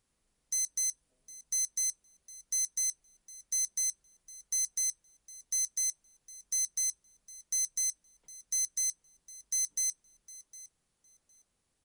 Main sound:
alarm